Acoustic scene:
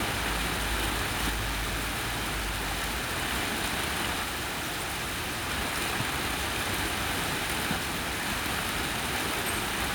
park